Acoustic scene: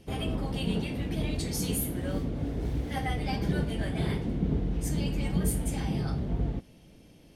subway